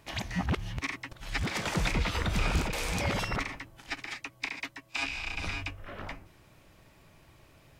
SoMaR BioTeK 97
Travel to the depths of Parallel Worlds to bring you these 100 sounds never heard before...
They will hear sounds of the flight of strange birds if they can be called that, of strangely shaped beings that emitted sounds I do not know where, of echoes coming from, who knows one.
The ship that I take with me is the Sirius Quasimodo Works Station, the fuel to be able to move the ship and transport me is BioTek the Audacity travel recording log Enjoy it; =)
PS: I have to give up the pills they produce a weird effect on me jajajajaja